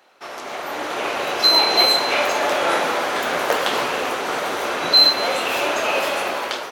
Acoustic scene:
subway station